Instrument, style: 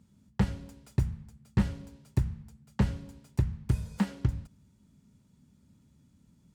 drum kit, rock